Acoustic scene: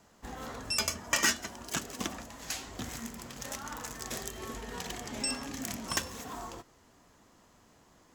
crowded indoor